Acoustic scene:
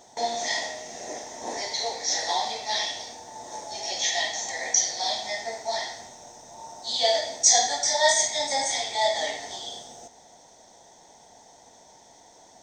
subway